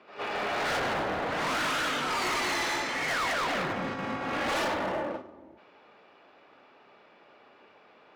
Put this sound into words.
Morph transforms sound effect 3
game, impact, hit, dark, woosh, destruction, transformer, morph, atmosphere, transition, cinematic, abstract, moves, horror, Sci-fi, background, scary, stinger, rise, futuristic, noise, drone, opening, metal, transformation, glitch, metalic